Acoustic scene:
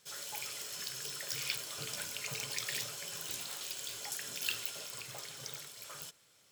restroom